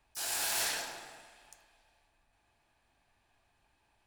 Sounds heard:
hiss